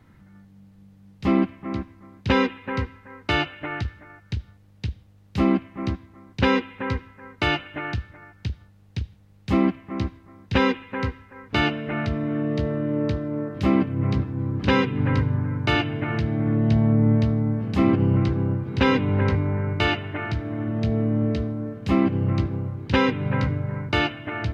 Electric-guitar Improvisation in loop-machine. waw
This is instrumental Improvisation in Dm tonality which was record in real-time, when I plaed in electric guitar through ELECRTO-HARMOX DOUEBLE MUFF, YOJO DIGITAL DELAY, BOSS FRV-1 and BOSS RC 20 loop-machine.
Some experiment sketch.
Key in Dm.
power-chord, riff, Loop, electric, overdrive, music, distortion, fuzz, solo, echo, sketch, experiment, Improvisation, distorted, guitar, electric-guitar, chord, reverb, Dm-chord, lo-fi, rock, instrumental, delay